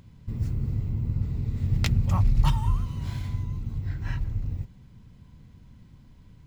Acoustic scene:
car